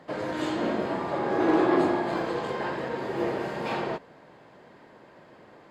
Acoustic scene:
crowded indoor